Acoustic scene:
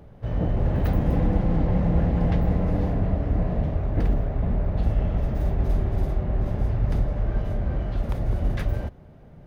bus